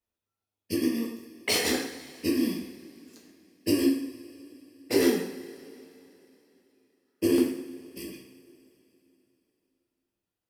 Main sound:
throat clearing